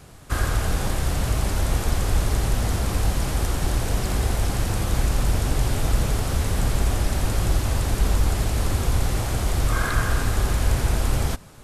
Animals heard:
Red-bellied Woodpecker